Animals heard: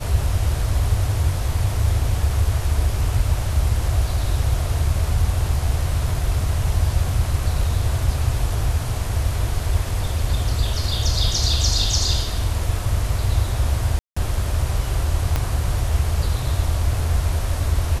Ovenbird